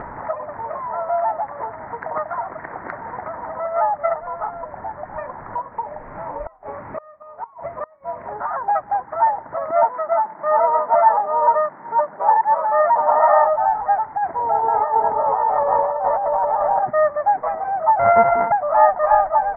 Group of Whooper Swans (Cygnus cygnus) calling on the field with some water splashing.
Recorded with Tascam DR-100 internal mics in Finland. Morning in october 2012.
swan, birds, whooper-swan